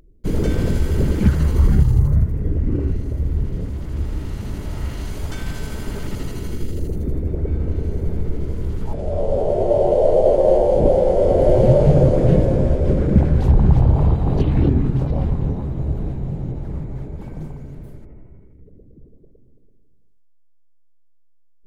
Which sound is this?
a sound from underwater depths? a submarine? a metallic object hitting a sea-rock? this is an excerpt from experiment in modeling underwater sound environment and underwater listening experience. no recordings were used here. main sound generators for the underwater effect were frequency-modulated sinewaves with carefully tuned amplitude envelopes. these went through a fluctuating reverb effect and a custom-designed FFT-based filter. the repetitive metallic sound on top is basically whitenoise through a bank of bandpass filters, with some varying feedback leakage, delay and some other tweakings.
artificial-space, competition, effect, sound-design, synthesis, water